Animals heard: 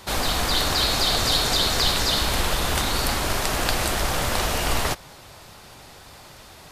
Black-throated Blue Warbler, Ovenbird